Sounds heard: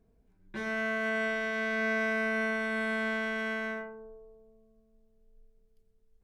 bowed string instrument, musical instrument, music